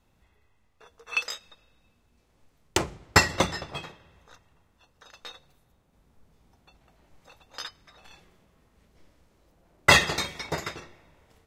Throwing away glass bottles in a plastic glass trash container in a quiet courtyard.
bottle, bottles, break, breaking, container, echo, echoing, garbage, glass, junk, recycling, shards, shatter, shattered, smash, smashing, throw-glass, throwing-glass, trash